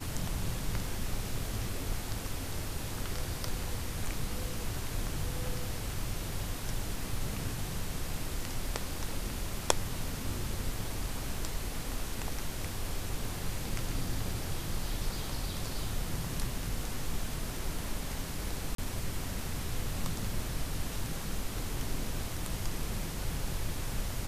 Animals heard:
Dark-eyed Junco, Ovenbird